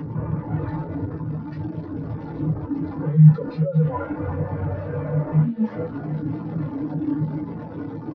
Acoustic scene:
car